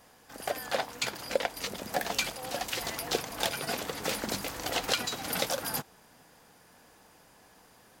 Horse and Carriage
I recorded this sound at a wedding. The brides arrived in a white carriage pulled by two white horses. This was recorded directly by my Canon EOSR. So i figured I would contribute What I have. Thanks
carriage, field-recording, gallop, horse, trot